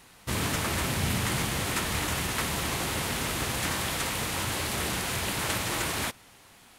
distant thunder & light rain 2
Summer afternoon with light rain and distant rumbling thunder. Some birds chirping.
Germany near Frankfurt @ the open window of my room - with view to a garden area with many trees.
The rain can be heard on the close-by metal rain gutter.
some low background noise of cars.
Recorded with an Zoom H4n mics on 90°